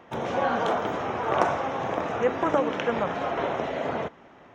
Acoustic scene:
crowded indoor